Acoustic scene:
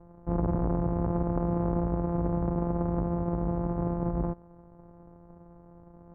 residential area